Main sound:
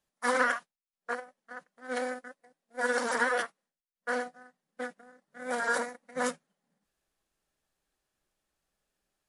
insect buzz